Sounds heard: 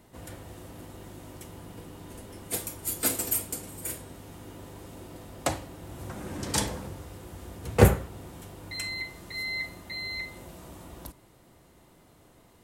cutlery dishes, microwave, wardrobe drawer open close